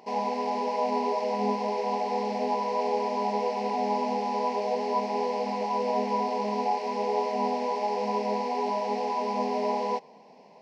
This sample is part of my zynaddsubfx choir pack. All samples in the pack were made using a preset from the zynaddsubfx vst instrument, i didn't have a working midi keyboard at the time so i named the samples based on which keys I pressed on my laptop to make the sound and what octave the synth was set at.